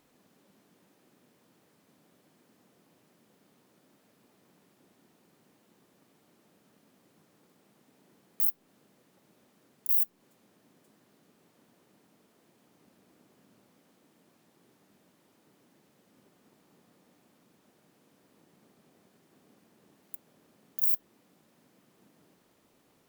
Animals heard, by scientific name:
Pseudosubria bispinosa